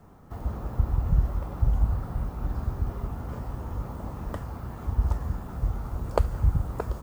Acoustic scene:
park